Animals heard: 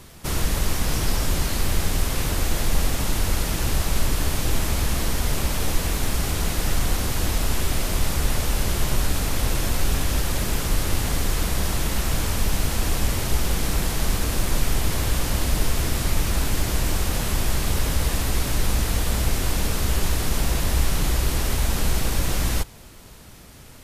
Magnolia Warbler